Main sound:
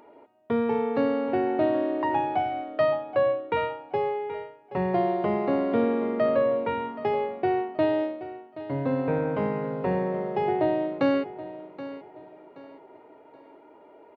piano